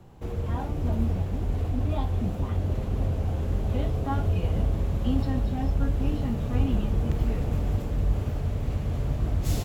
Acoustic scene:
bus